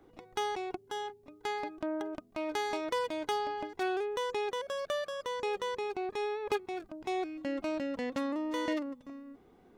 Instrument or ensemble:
acoustic guitar